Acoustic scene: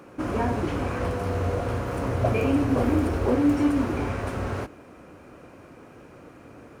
subway